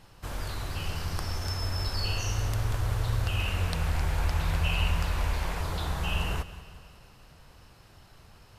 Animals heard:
Black-throated Blue Warbler, Black-throated Green Warbler, Ovenbird, Scarlet Tanager